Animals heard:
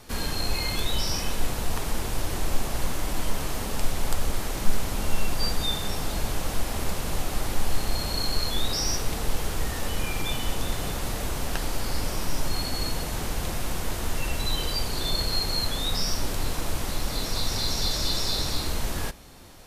Black-throated Green Warbler, Hermit Thrush, Ovenbird, Red-breasted Nuthatch